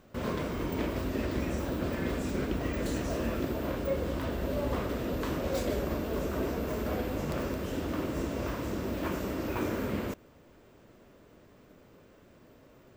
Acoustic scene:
subway station